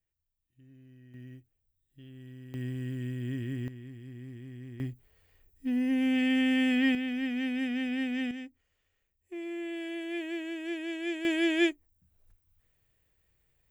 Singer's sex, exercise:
male, long tones